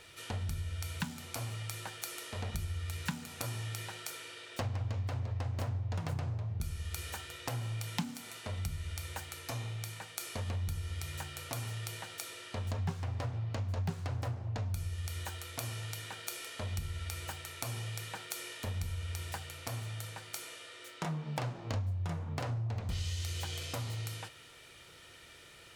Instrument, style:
drum kit, latin